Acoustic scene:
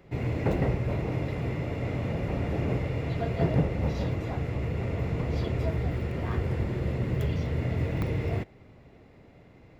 subway